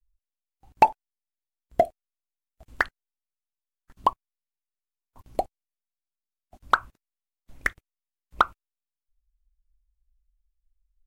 BUBBLES POPPING
Raw sound
I made some popping noises recorded them with Stereo Matched Oktava MC-012 Cardioid Capsule XY Array.
bubble, cartoon, environmental-sounds-research, field-recording, human-sound, sound-effect